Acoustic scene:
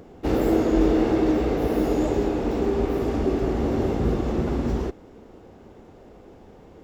subway